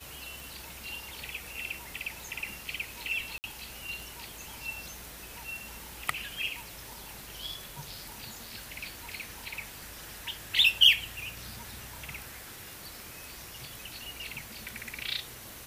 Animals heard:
Common Bulbul